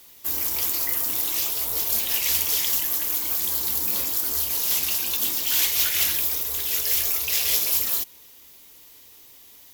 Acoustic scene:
restroom